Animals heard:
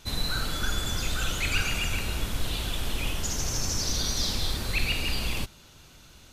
American Crow, American Robin, Black-and-white Warbler, Black-capped Chickadee, Chestnut-sided Warbler, Red-eyed Vireo, Veery